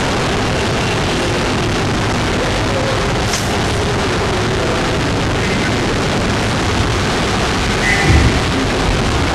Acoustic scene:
subway station